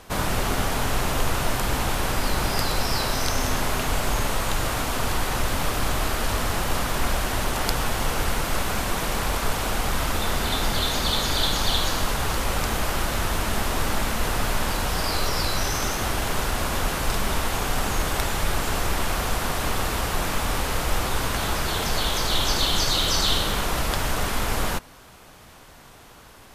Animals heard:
Black-throated Blue Warbler, Blackburnian Warbler, Ovenbird